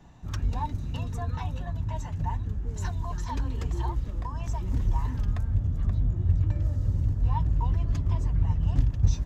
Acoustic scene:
car